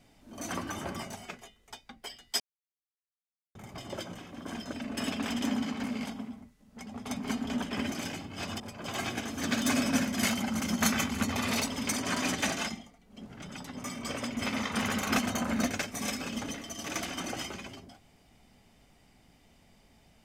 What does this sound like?
Sound: dinner wagon
Loc: studioH//Budapest
diner, hotel, dinner, wagon, restaurant